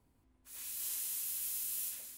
expresso vapor corto
coffee, espresso, hot